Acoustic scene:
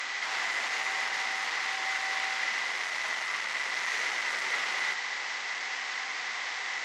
street